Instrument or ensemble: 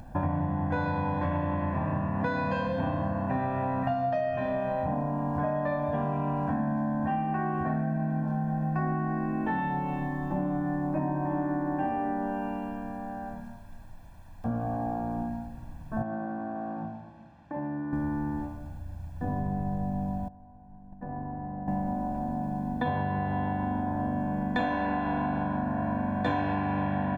solo piano